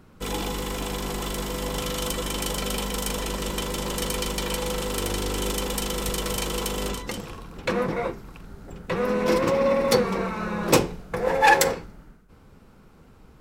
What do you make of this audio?
The coffee machine at the office where I work makes a lot of noise during the 30 seconds it takes for it to brew one cup of regular coffee. The recording was made with my H2 an early morning in January 2009.
noise, machine, coffee